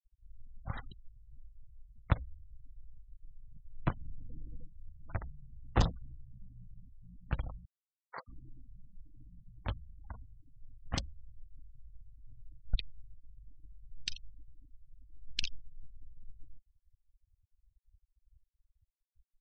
Cutter picking up, juggle.
playing around with cutter. Picking up, jugling